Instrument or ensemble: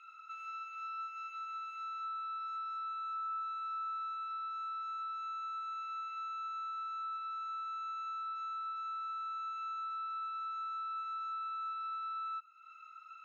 baroque soprano recorder